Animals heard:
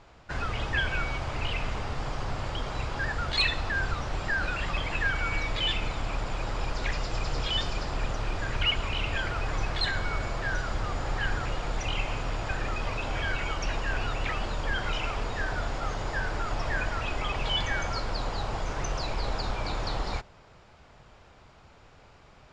Red-and-yellow Barbet